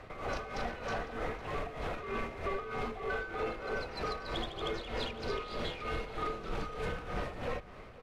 Several different Cowbells recorded outdoor, Birds chirping, countryside athmosphere. Recorded with a Sony-Fieldrecorder, built-in microphones. Mörlialp, Switzerland,
Athmosphere, Bird, Cowbell, Nature, Outdoor, countryside